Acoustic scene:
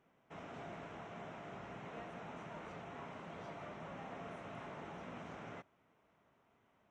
subway